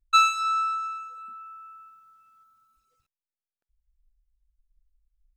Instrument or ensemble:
harpsichord